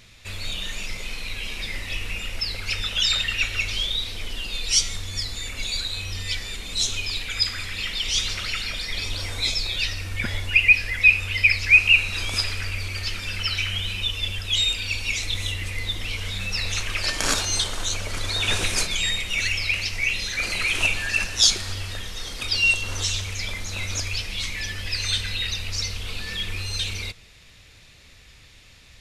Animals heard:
Apapane, Hawaii Amakihi, Hawaii Creeper, Iiwi, Omao, Red-billed Leiothrix, Warbling White-eye